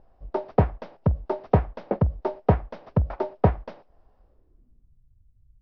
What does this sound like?
Funky House 2 126
A drum loop in the style of funky house at 126 beats per minute.
BPM, house, 126, drum, loop, 126BPM